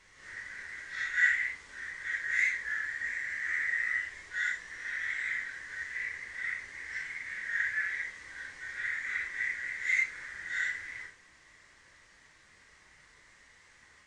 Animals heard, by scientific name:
Boana bischoffi